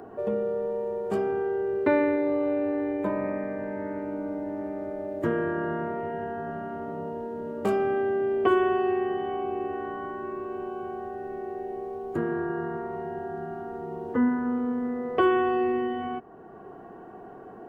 prepared piano impro 1
Excerpt from an improvisation with a prepared piano, recorded with an Audio-Technica AT2020.
prepared, ambiance, improvisation, piano